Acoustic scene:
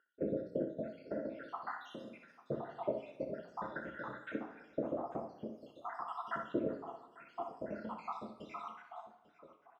subway